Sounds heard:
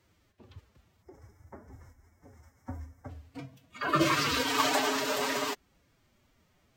footsteps, toilet flushing